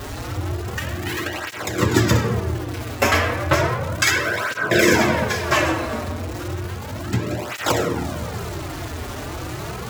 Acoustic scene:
kitchen